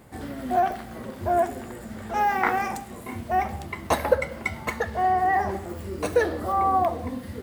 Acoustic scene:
restaurant